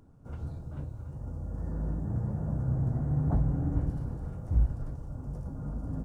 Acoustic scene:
bus